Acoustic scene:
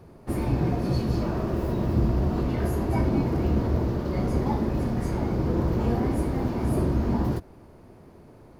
subway